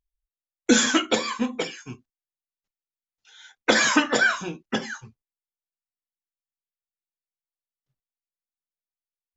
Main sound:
cough